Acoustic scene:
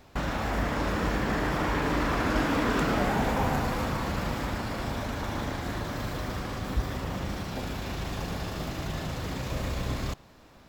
street